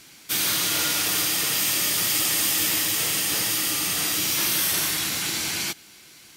The subtle sounds of a lazer cutter
industrial, factory, machinery